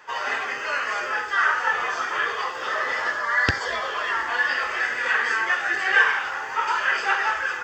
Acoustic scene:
crowded indoor